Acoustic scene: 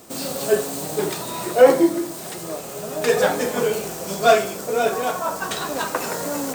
restaurant